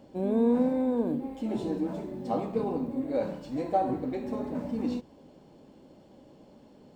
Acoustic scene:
cafe